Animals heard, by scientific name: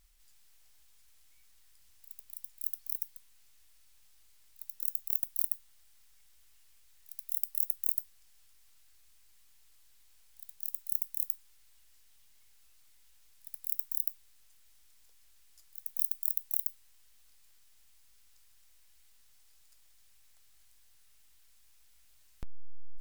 Barbitistes yersini